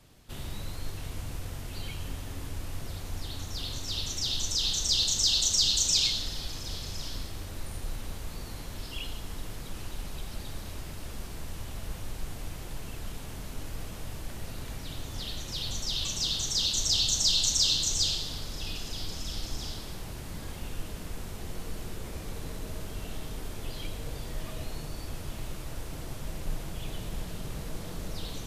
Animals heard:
Eastern Wood pewee, Ovenbird, Red-eyed Vireo